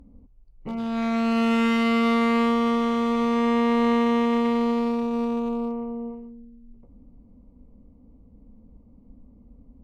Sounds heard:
bowed string instrument, musical instrument, music